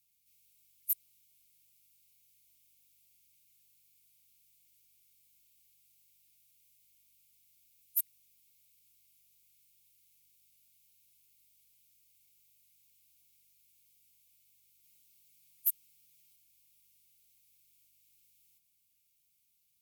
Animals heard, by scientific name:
Poecilimon ornatus